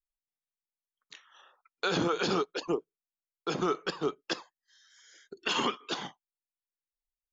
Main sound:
cough